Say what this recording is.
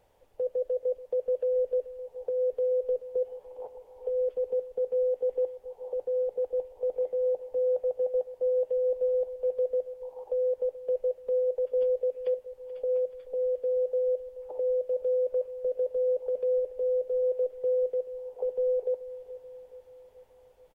OK2BVG QSO
Part of special permitted radio traffic on days of the 100th anniversary of Titanic tragedy. Czech amateur radio station OK2BVG in contact on 502,4 kHz (frequency similar to Titanic MGY station used frequency) with German station sending on 3538 kHz. Received in JN79ND location.